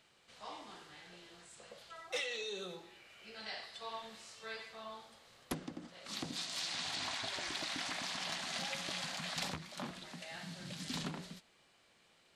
Close perspective of boiling pot on the stove during Thanksgiving dinner preparation recorded with a DS-40.